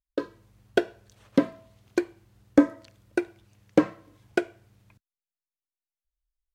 JV bongo loops for ya 2!
Some natural room ambiance miking, some Lo-fi bongos, dynamic or condenser mics, all for your enjoyment and working pleasure.
tribal, loops, bongo, congatronics, samples, Unorthodox